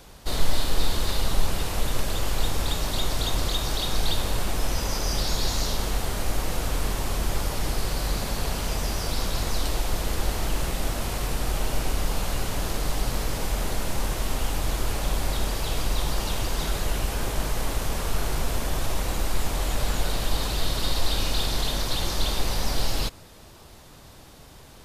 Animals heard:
Black-and-white Warbler, Chestnut-sided Warbler, Ovenbird, Pine Warbler